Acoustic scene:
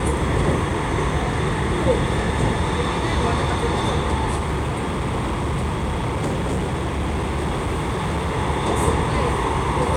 subway